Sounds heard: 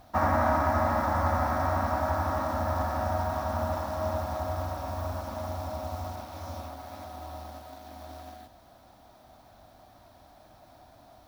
gong, percussion, musical instrument, music